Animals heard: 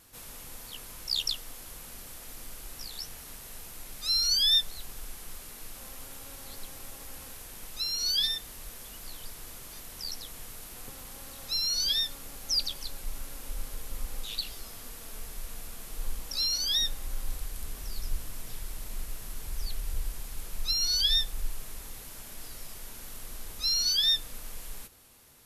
Eurasian Skylark, Hawaii Amakihi